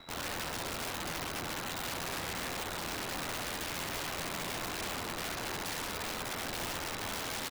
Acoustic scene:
park